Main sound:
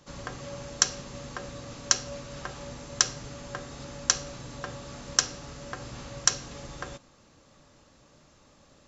valve